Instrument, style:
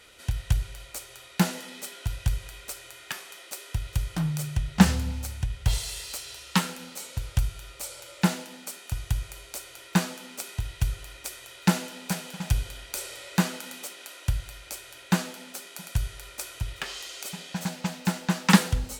drum kit, rock